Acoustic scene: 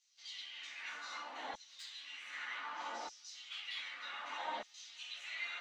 cafe